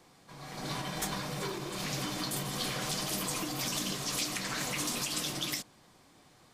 Water in toilet, wash hands
toilet, hands, wash, water